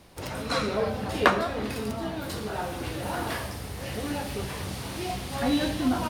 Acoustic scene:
restaurant